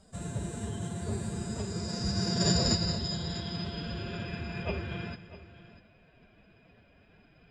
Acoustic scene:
subway